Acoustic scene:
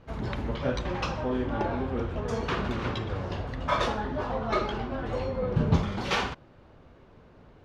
restaurant